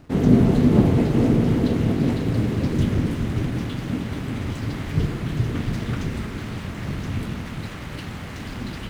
Rolling Thunder Dec 2007 3
This recording is more rain than thunder. Rain on paving with thunder. I will upload the uncompressed version if anyone is interested.
field-recording, thunder, atmosphere